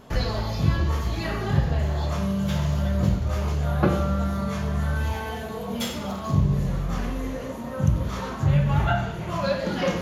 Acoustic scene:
cafe